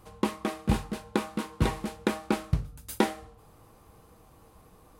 Acoustic drumloop recorded at 130bpm with the h4n handy recorder as overhead and a homemade kick mic.
drumloop, acoustic, drums, h4n, loop